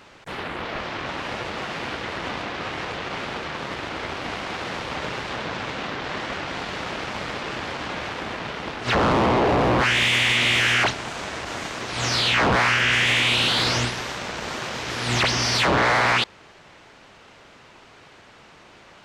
Radio Noise 8
Some various interference and things I received with a shortwave radio.
Interference, Noise, Radio, Radio-Static, Static